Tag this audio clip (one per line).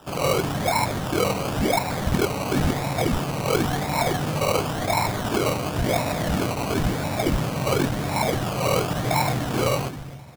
frog-peeps
Night-garden-noises
night-in-farm-country